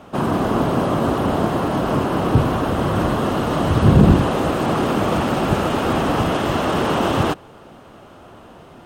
Waves Newport Beach CA 5 20 17-mc
Waves at Newport Beach, CA at night.
Newport, Waves